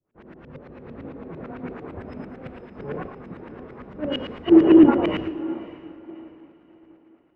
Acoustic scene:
subway station